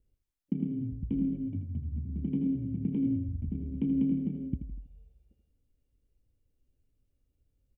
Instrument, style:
drum kit, soul